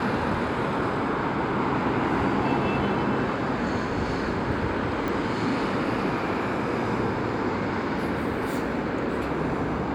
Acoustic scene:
street